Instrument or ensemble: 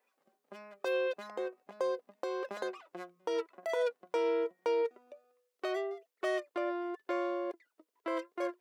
acoustic guitar